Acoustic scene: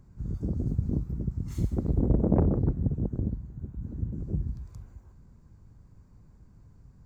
park